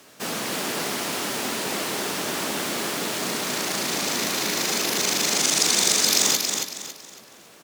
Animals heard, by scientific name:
Omocestus haemorrhoidalis